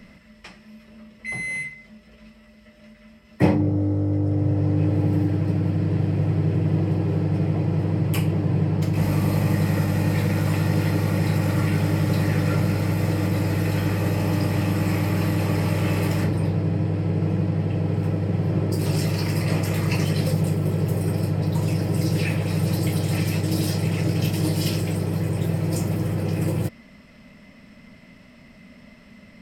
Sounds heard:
coffee machine, microwave, running water